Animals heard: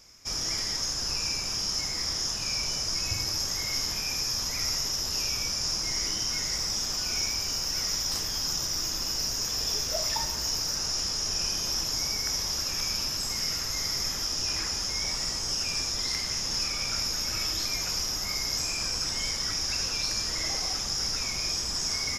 Collared Trogon, Hauxwell's Thrush, Russet-backed Oropendola, Undulated Tinamou, unidentified bird